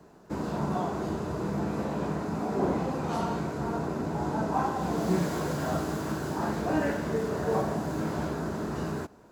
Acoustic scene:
restaurant